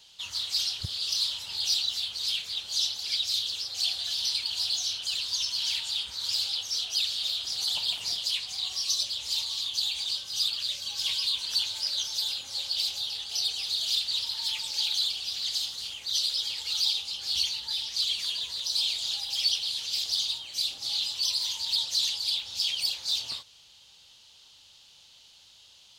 Birds singing at dawn, 6 o'clock, summer in a garden in a residential area, all of the birds in a three close of the microphone.
Recorded with a Soundfield SPS200 microphone in a Sound Devices 788T recorder, processed in Nuendo 10.3 with Harpex-X
5.1 (L, R, C, Sub, Ls, Rs)